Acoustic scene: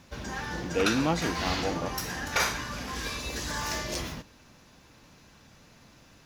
restaurant